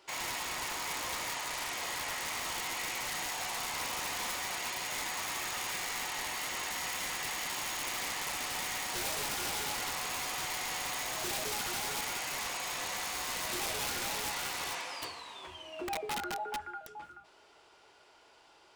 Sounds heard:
footsteps, phone ringing, vacuum cleaner